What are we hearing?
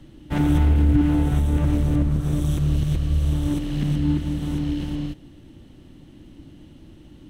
Exploring Dark Places - Atmosphere - by Dom Almond
Dark Atmosphere for game or video